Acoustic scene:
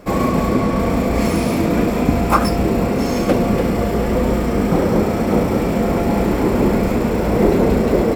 subway